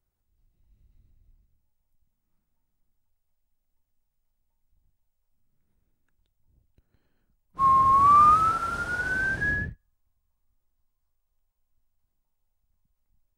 Sound of someone whistling, imitating the sound of a bomb dropping.